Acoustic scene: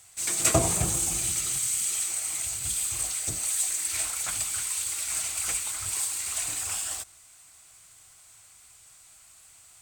kitchen